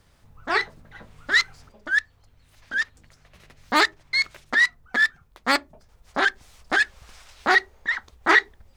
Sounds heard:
fowl, livestock and farm animals and working animals, animal